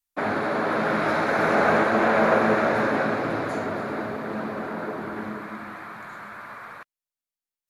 This is a recording of cars travelling over a bridge with a open steel mesh on it's surface.
lowhum, steeldeck